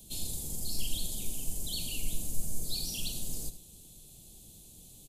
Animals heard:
Ovenbird, Red Squirrel, Red-eyed Vireo